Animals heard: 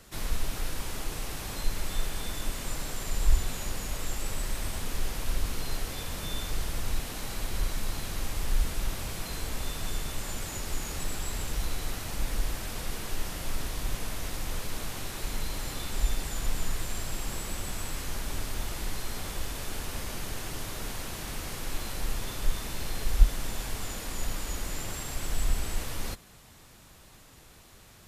Golden-crowned Kinglet, Mountain Chickadee